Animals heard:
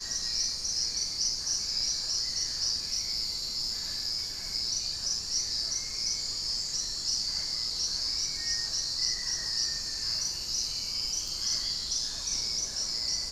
Black-faced Antthrush, Dusky-throated Antshrike, Hauxwell's Thrush, Mealy Parrot